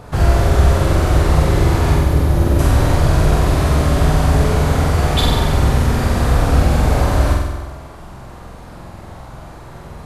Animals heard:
Red-winged Blackbird